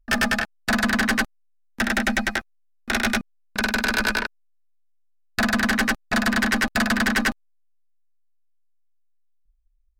Std Browning M2, short shelling. Microphone taped on metal housing, thus most of the sound is not air waves but waves through metal construction.
military, gun, weapon, machine